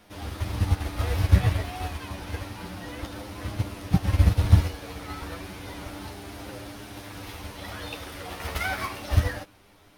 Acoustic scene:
park